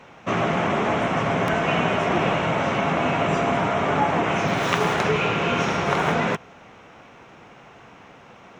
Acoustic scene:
subway